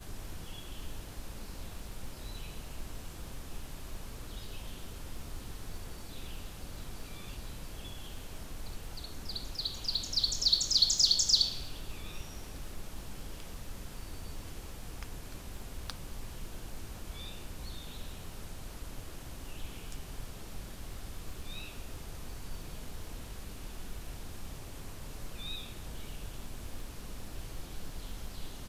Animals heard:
Black-throated Green Warbler, Ovenbird, Red-eyed Vireo, Unknown